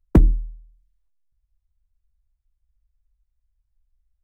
Kick coming from Yamaha PSR-215 going to EQ-10 -> Morley Pro Series II -> Boss MD-2 ending up at UR44.
BOSS, EQ-10, HIP-HOP, HOUSE, II, KICK, MD-2, MORLEY, MXR, PRO, PSR-215, SERIES, TECHNO, YAMAHA